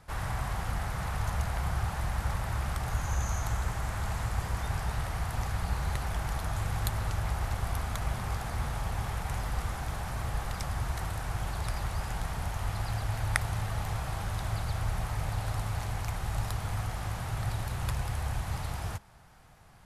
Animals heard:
American Goldfinch, Blue-winged Warbler